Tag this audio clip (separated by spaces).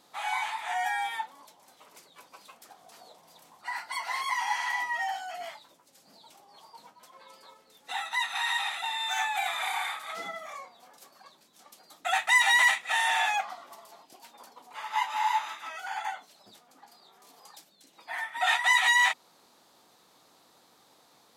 environmental-sounds-research chickens coop